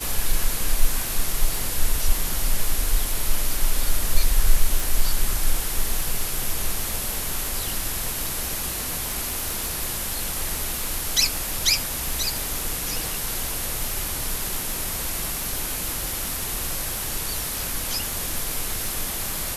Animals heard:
Eurasian Skylark, Hawaii Amakihi, House Finch